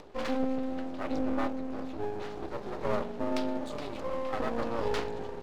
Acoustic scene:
restaurant